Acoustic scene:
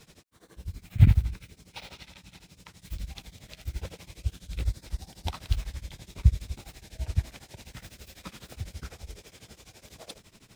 park